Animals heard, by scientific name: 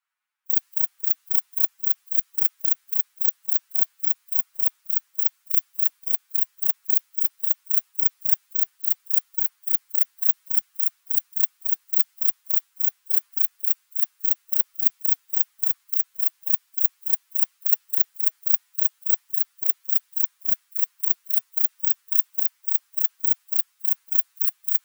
Metrioptera brachyptera